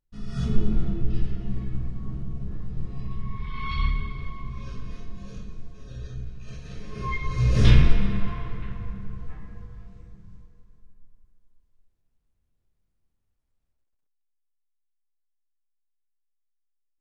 Sound made by bowing a detuned guitar tied to a clothes hanger. Recorded with two contact microphones. No effects were added, the apparent reverb tails are the waves resonating within both the guitar and the metallic clothes hanger.